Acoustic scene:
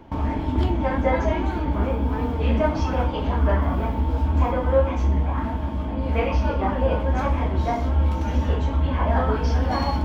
subway